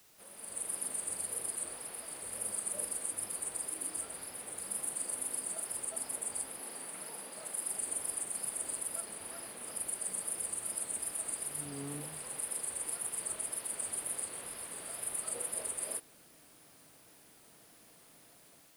Night ambience with crickets.